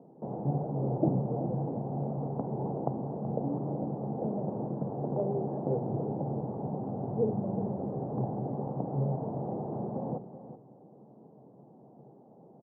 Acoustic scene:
residential area